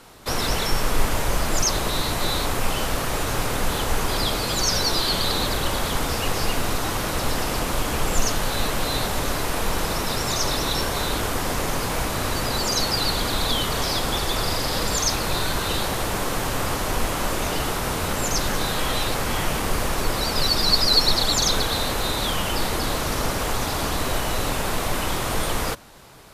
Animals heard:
Green-tailed Towhee, Mountain Chickadee, Mountain Quail, Steller's Jay, Yellow-rumped Warbler